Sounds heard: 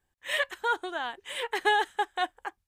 chuckle and chortle, laughter, human voice